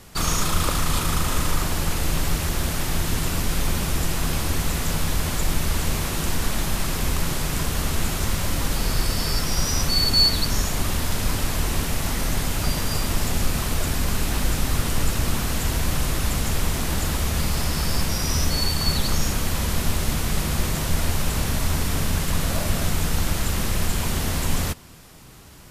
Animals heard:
Black-throated Green Warbler, Red Squirrel